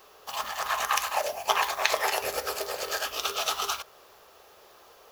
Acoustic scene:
restroom